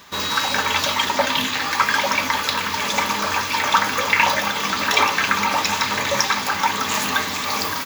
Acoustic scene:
restroom